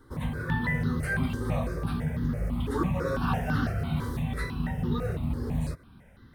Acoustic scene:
crowded indoor